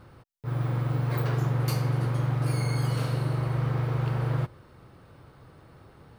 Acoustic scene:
elevator